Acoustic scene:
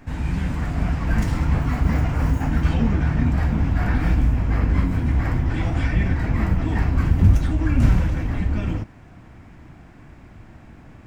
bus